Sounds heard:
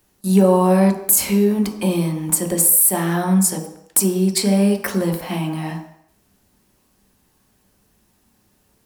female speech and woman speaking, speech, human voice